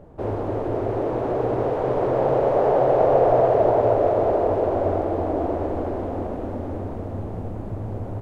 Storm Winds
A series of samples that sound like a really windy day. I imagine the wind rushing by on an autumn day creating random whirling and whooshing sounds. These samples have been created using my own preset on the fabFilter Twin 2 Soft Synth. I had great fun experimenting with the XLFO and Filters to make these sounds.
Autumn, Nature, Sounds, Stormy, Whirling, Wind